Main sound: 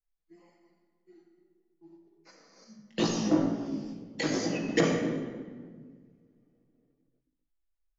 cough